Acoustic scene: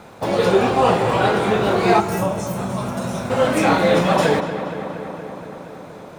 crowded indoor